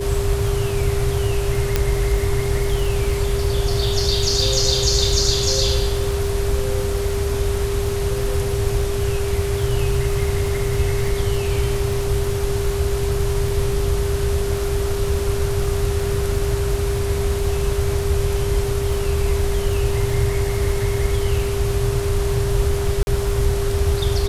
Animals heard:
Mourning Dove, Northern Cardinal, Ovenbird